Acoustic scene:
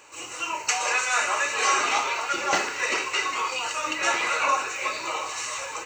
restaurant